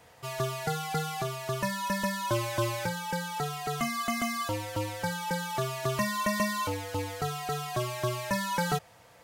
Part of the Beta loopset, a set of complementary synth loops. It is in the key of C minor, following the chord progression Cm Bb Fm G7. It is four bars long at 110bpm. It is normalized.
synth, 110bpm